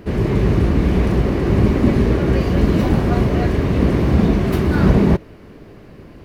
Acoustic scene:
subway